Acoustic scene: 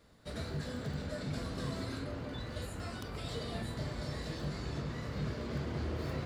street